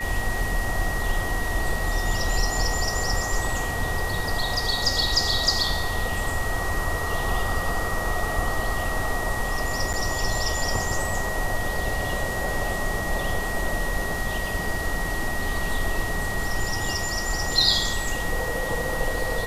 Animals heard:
Blackburnian Warbler, Blue-headed Vireo, Eastern Wood pewee, Ovenbird, Red-eyed Vireo